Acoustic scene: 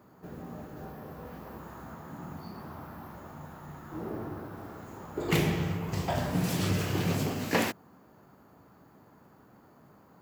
elevator